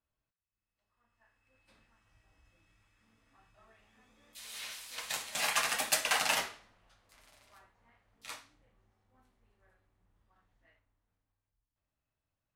Electric Sparks, Railway, A
Audio of electricity violently sparking from railroad contact with a commuter train at Milford Station, Surrey. There had been a heavy frost over night causing ice to appear on the lines and workmen were trying to de-ice them. Due to the track power lines being iced, this caused a more violent electric outburst than usual when they came in contact with a train, and this was what one sounded like as the train tried to leave the station.
An example of how you might credit is by putting this in the description/credits:
The sound was recorded using a "H1 Zoom recorder" on 25th November 2017.
electric, electricity, railroad, railway, spark, sparks, train